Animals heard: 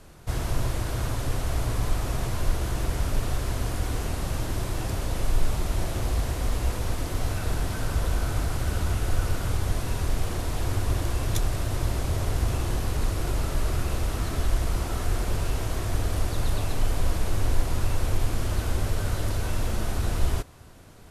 American Crow, American Goldfinch